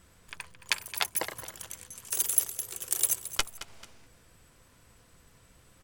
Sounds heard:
keys jangling, domestic sounds and home sounds